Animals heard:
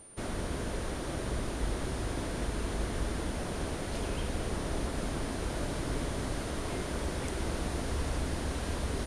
Red-eyed Vireo